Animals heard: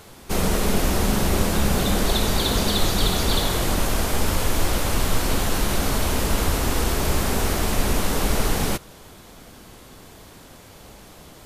Ovenbird